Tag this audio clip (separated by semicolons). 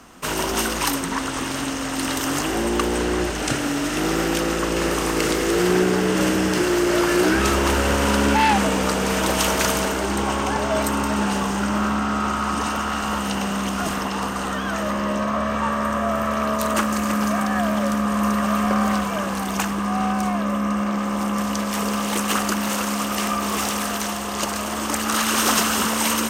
seashore; tunisia; beach